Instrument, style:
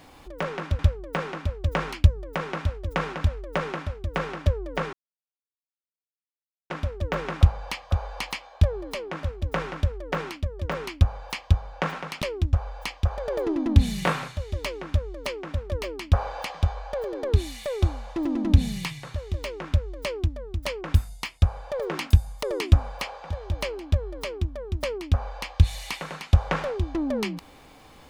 drum kit, rock